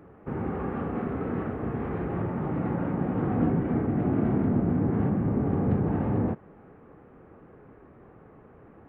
2 Royal Dutch Airforce F-16 Fighting Falcons flyby
2 Royal Netherlands Air Force (RNLAF) F-16 Fighting Falcon fighter jets taking off from Leeuwarden Airforce base.
Recorded with a Tascam DR-05 Linear PCM recorder.